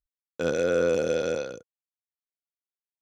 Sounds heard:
burping and eructation